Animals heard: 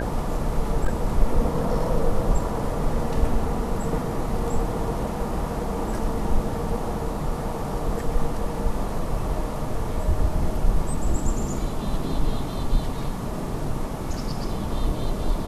Black-capped Chickadee